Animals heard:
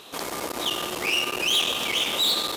Red-eyed Vireo, Scarlet Tanager